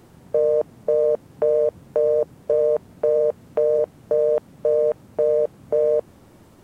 08/01/2018 found tapes excerpt 6
Excerpt from one of two microcassettes; I forgot when/where I found them so I'm using the date of upload as a point of reference.
Lo-fidelity busy signal beeping tone.
answering, beep, found, foundsound, machine, phone, sound, telephone, tone